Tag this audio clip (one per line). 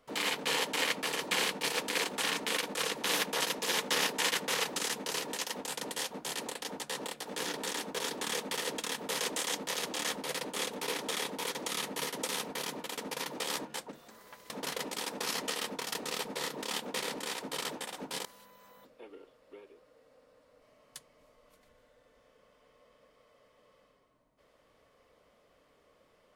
print
braille
embosser
paper